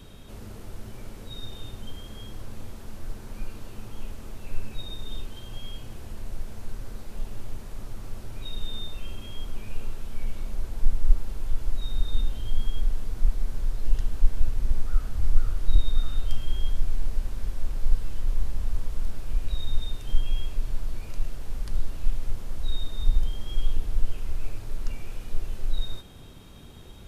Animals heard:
American Crow, American Robin, Black-capped Chickadee, Red-eyed Vireo